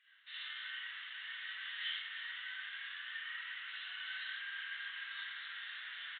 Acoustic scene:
subway